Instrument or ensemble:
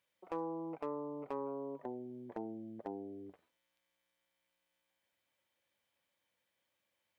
electric guitar